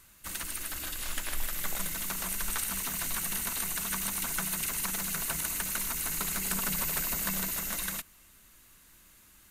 Zoom 6 recording of an old portable mini-cassette audio recorder with low battery rewinding.